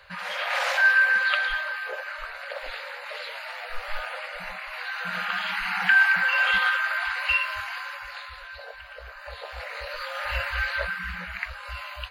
Mike's Afternoon In Suburbia - Wind Chimes Enveloped
windchimes with some birds near the end. I lost the foam head for the mic... it's kind of relaxing, I'm sure with some editing it could sound better ..
9:00am outside my neighboors house.
oriental, ambient, wind, chimes, meditation, zen